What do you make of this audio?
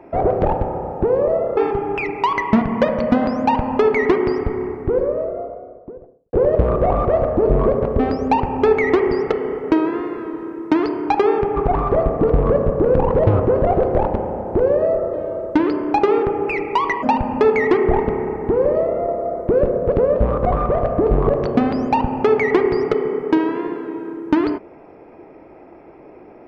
Random repetition RAW
Korg Monotribe processed by a Doepfer A-100. (BBD and A-199 Spring Reverb)
The clock source is semi-randomized by an LFO and Korg SQ-1.
Recorded with a Zoom H-5 and transcoded with ocenaudio.
nasty, Eurorack, bell, radiophonic, noisy, retro, sound-design, sound, future, Science-Fiction, fx, raw, alien, experimental, modular, sequence, west-coast, synthesizer, electronic, synth, 70s, weird, sci-fi, 60s, random